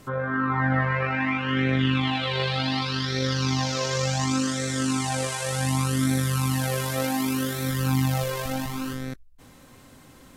A thick, rich, chorused rising filter sweep with amplitude modulation from an original analog Korg Polysix synth.
filter, slow, synth, fat, mid, thick, fx, polysix, bleep, warm, analog, rise, korg, chorus, tremolo, sweep